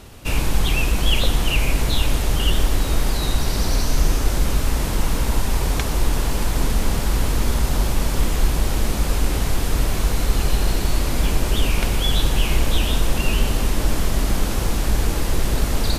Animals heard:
Black-throated Blue Warbler, Ovenbird, Prairie Warbler, Scarlet Tanager